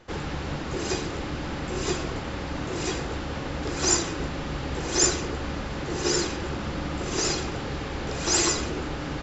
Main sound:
slide rail